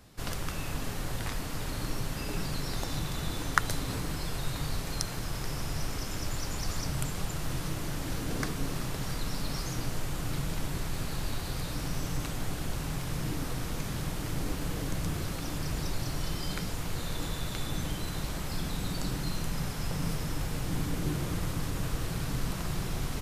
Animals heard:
Black-throated Blue Warbler, Blackburnian Warbler, Blue Jay, Golden-crowned Kinglet, Magnolia Warbler, Winter Wren